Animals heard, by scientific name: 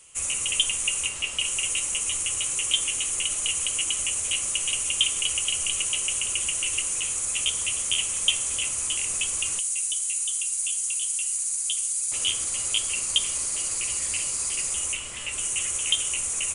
Sphaenorhynchus surdus